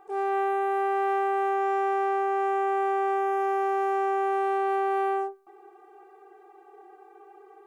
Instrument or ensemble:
trombone